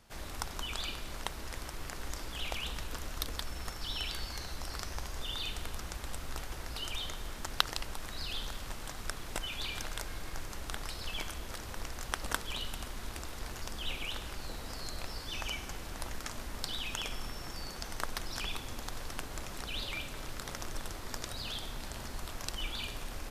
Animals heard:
Black-throated Blue Warbler, Black-throated Green Warbler, Red-eyed Vireo